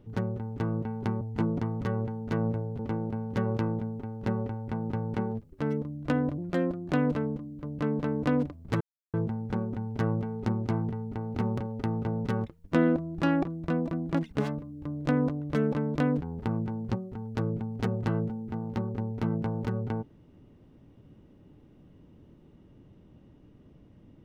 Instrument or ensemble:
acoustic guitar